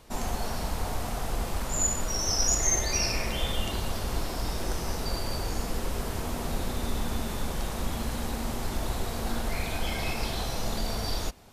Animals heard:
Black-throated Green Warbler, Brown Creeper, Ovenbird, Swainson's Thrush, Winter Wren